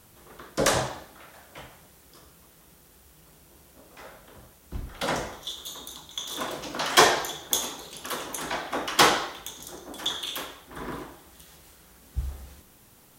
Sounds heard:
door open close, footsteps, keychain